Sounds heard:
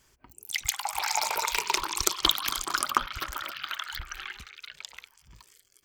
fill (with liquid), liquid